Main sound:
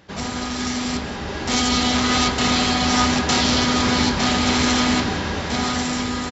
slide rail